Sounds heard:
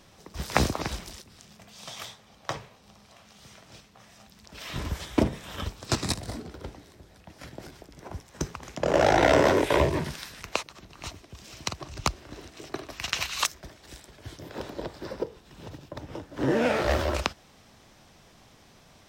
door open close